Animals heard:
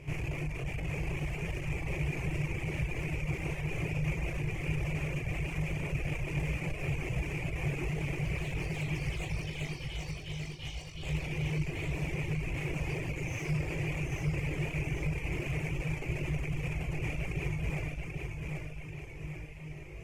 Hermit Thrush, Ovenbird